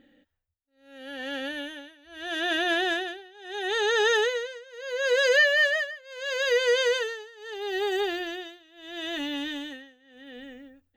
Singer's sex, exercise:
female, scales